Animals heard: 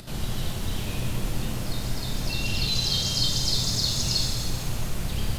Hermit Thrush, Ovenbird, Red-eyed Vireo